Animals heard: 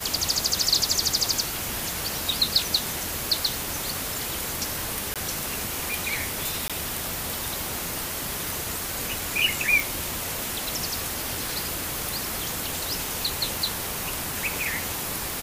Common Bulbul, Scarlet-chested Sunbird